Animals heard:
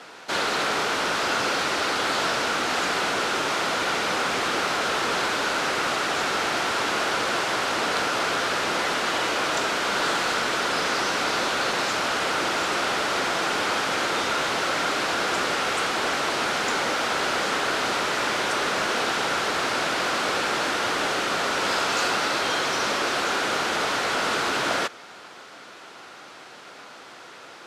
Canada Warbler, Pine Warbler